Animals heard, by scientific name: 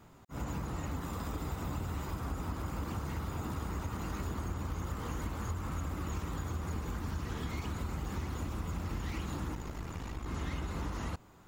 Meimuna opalifera